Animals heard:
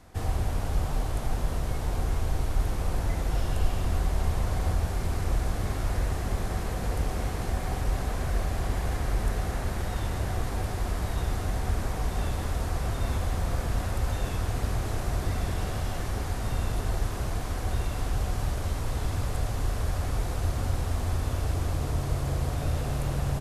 Blue Jay